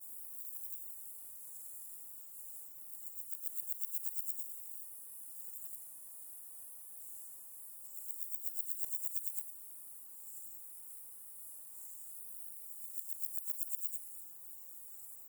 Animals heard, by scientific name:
Pseudochorthippus parallelus